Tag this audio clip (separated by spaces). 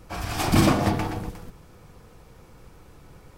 clang metal metallic sheet